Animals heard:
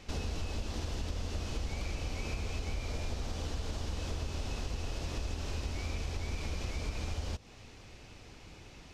Tufted Titmouse